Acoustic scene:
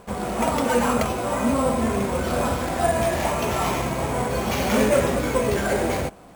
restaurant